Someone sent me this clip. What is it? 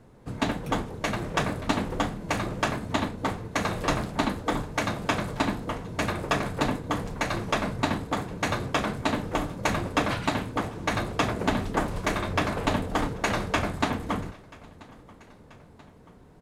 Inside a traditional Dutch windmill, 1
This is the first recording in this pack from inside a traditional, working old Dutch windmill, called De Lelie - The Lily - in the picturesque Dutch village of Eenrum. This mill was used to grind grain. There was a strong northwesterly breeze straight from te sea, so the sails of the windmill were in full swing, this morning on Saturday may 14th.
The dominant sound you hear is the sound of the so called “schuddebak”, litterally translated as “shaking bin”. This is a device in the form of a large wooden shovel which is tapping against the turning millstone in order to distribute the grain equally along the millstone. On the background you hear the millstone itself. On the second recording in this pack, the millers had detached the schuddebak, so the sound of the millstone is more dominant in that recording.
This windmill is now a small museum.